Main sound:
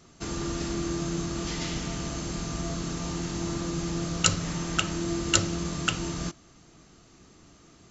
valve